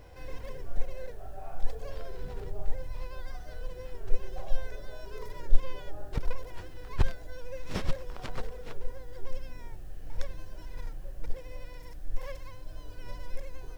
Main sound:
mosquito